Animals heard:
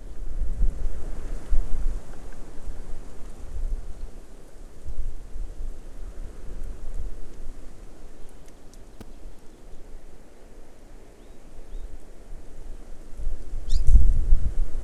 Hawaii Amakihi